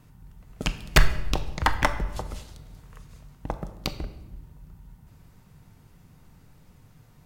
walking footsteps flat shoes tile floor 1
A woman walking on tile floor in flat shoes (flats). Made with my hands inside shoes in my basement.